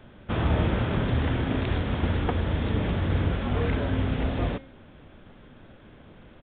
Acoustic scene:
street